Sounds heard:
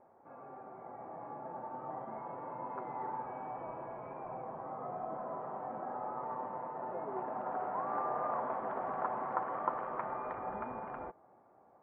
applause, crowd, cheering, human group actions